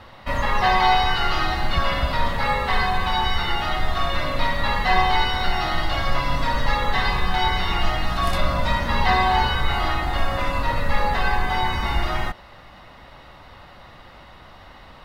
Church Bells, Distant, A
Raw audio of church bells ringing in the distance from "All Saints, Witley". Captures the end of the ringing session, allowing the bells to fade out and the regular ambiences to intervene.
An example of how you might credit is by putting this in the description/credits:
The sound was recorded using a "H1 Zoom recorder" on 31st December 2016.